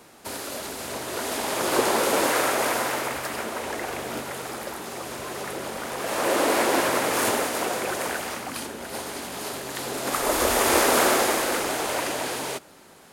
Ocean Lake Sea Shore Waves
This is a field recording at a Sea Shore. You will hear the waves breaking and occasionally some sea gulls.